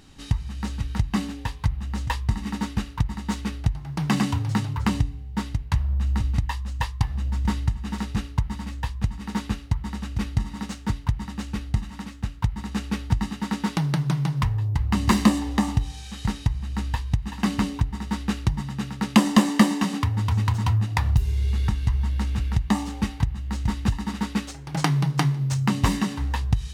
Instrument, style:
drum kit, latin